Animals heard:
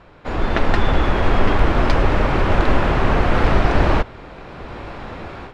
Song Sparrow